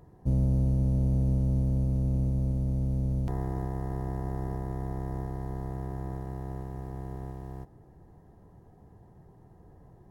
EVOLUTION EVS-1 PATCH 082
Preset sound from the Evolution EVS-1 synthesizer, a peculiar and rather unique instrument which employed both FM and subtractive synthesis. This sample and hold sound is a multisample at different octaves.
evolution, evs-1, patch, preset, random, sample-and-hold, synth, synthesizer